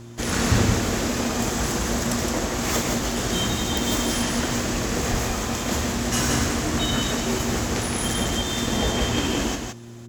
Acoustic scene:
subway station